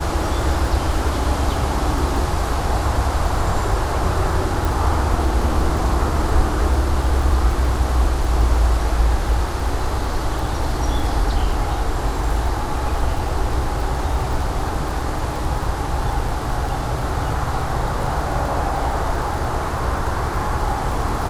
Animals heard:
Song Sparrow, unidentified bird